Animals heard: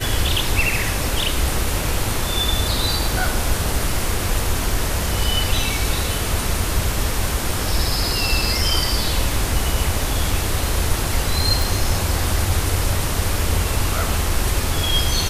Black-headed Grosbeak, Common Raven, Hermit Thrush, Orange-crowned Warbler